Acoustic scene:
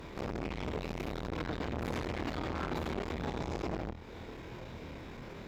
cafe